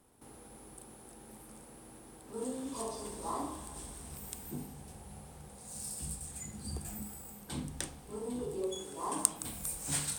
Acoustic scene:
elevator